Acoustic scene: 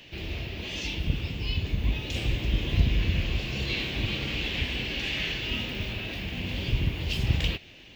residential area